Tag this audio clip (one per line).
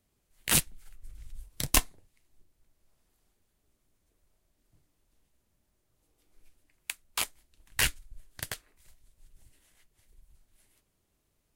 tearing
ripping
fabric